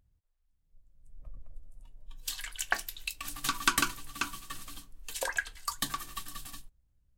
cleaning toilet
house, housework, cleaning